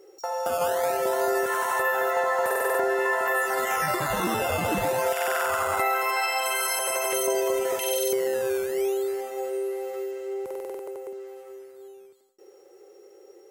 MA SFX ShiningRobot 1
100% FREE!
200 HQ SFX, and loops.
Best used for match3, platformer, runners.
sci-fi, machine, fx, sound-design, future, free-music, effect, noise, abstract, loop, freaky, soundeffect, glitch, electronic, electric, digital, game-sfx, sfx, lo-fi